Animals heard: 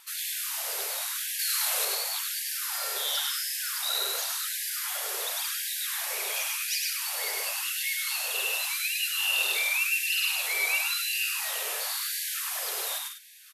Erckel's Francolin, Eurasian Skylark, Hawaii Amakihi, Red-billed Leiothrix